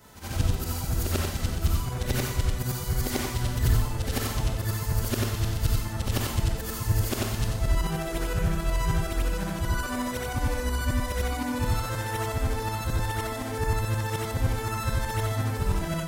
Happy 8bit Pixel Adenture
8bit, adventure, beat, boy, drums, fun, game, groovy, happy, loop, music, pixel, quantized, synth